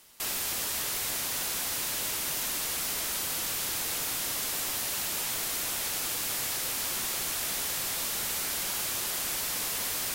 Withe Hiss created with Audacity
sough, woosh